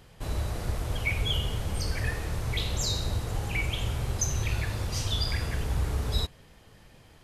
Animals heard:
Gray Catbird